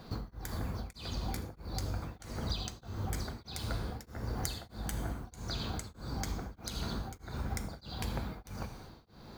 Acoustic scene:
park